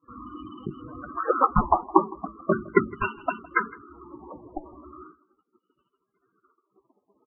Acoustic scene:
kitchen